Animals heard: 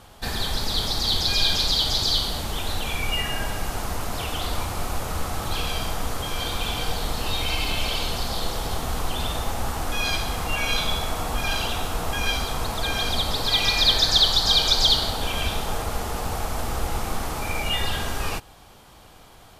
Blue Jay, Ovenbird, Red-eyed Vireo, Wood Thrush